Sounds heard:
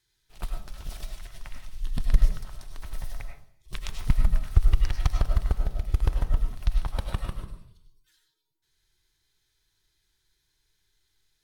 bird, wild animals, animal